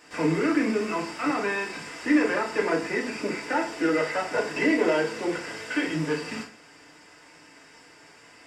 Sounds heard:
male speech and man speaking, speech, human voice